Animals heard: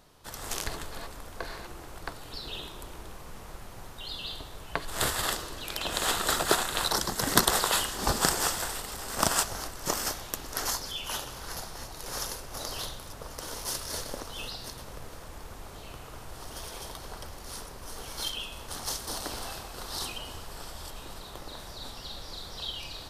Ovenbird, Red-eyed Vireo